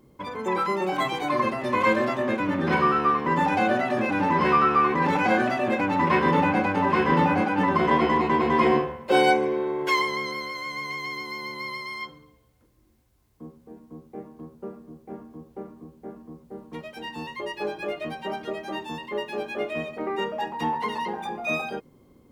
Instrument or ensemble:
accompanied violin